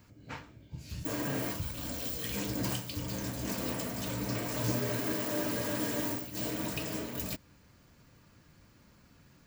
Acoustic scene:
kitchen